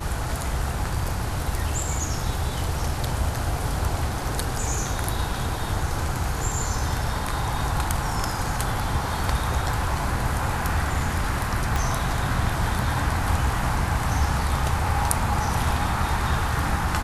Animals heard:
Black-capped Chickadee